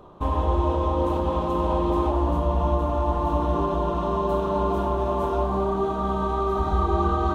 Angelic Choir
A virtual choir with pad, a soft and sweet sound.